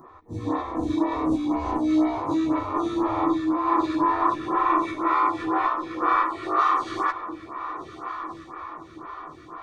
Digital Warp 02
We all need 8 bit samples!
samples, warp, bit